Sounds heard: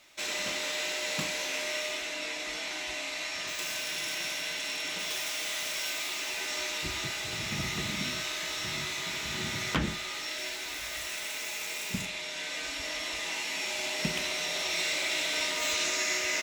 running water, vacuum cleaner, wardrobe drawer open close